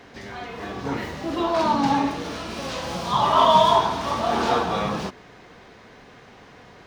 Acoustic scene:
crowded indoor